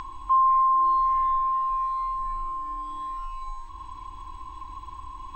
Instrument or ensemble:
glockenspiel